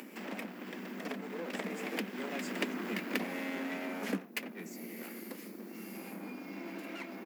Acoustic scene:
car